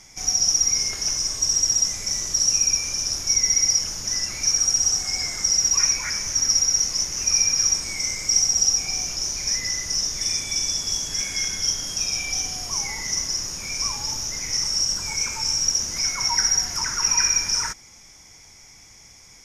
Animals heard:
Amazonian Grosbeak, Golden-green Woodpecker, Hauxwell's Thrush, Purple-throated Fruitcrow, Solitary Black Cacique, Thrush-like Wren